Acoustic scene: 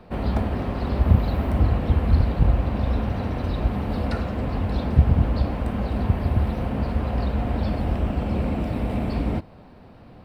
residential area